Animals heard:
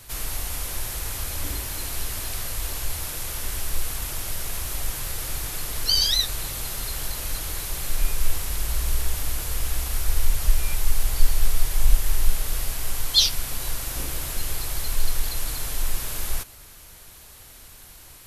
Hawaii Amakihi